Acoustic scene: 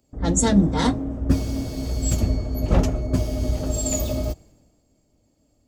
bus